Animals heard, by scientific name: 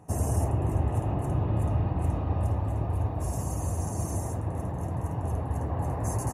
Pauropsalta mneme